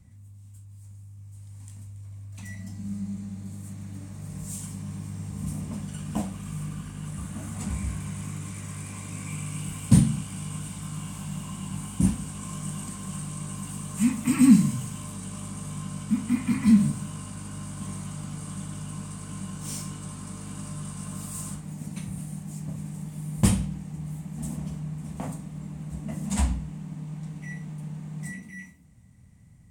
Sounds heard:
coffee machine, microwave, wardrobe drawer open close